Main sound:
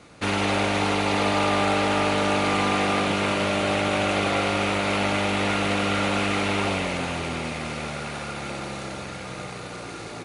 lawn mower